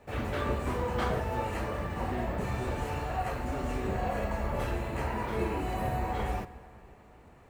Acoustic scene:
cafe